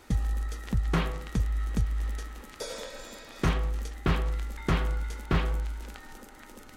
big beat, dance, funk, breaks